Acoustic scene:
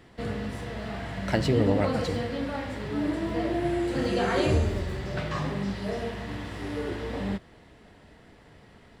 cafe